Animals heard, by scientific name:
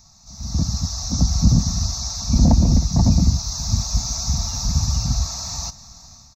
Magicicada cassini